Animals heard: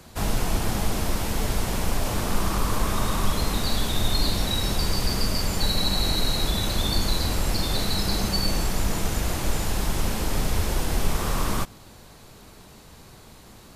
Hairy Woodpecker, Winter Wren